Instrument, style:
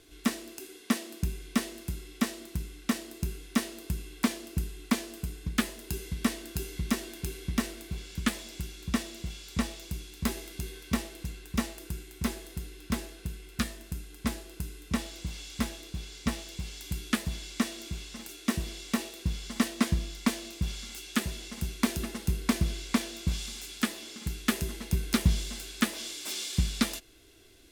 drum kit, rock